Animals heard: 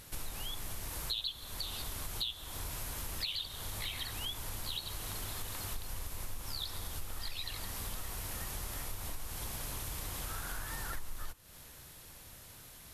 Erckel's Francolin, Eurasian Skylark, House Finch